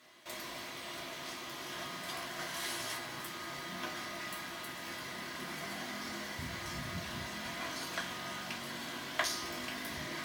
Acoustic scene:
residential area